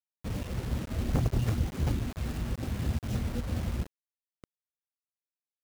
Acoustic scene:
subway station